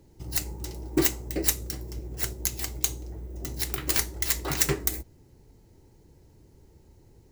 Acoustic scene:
kitchen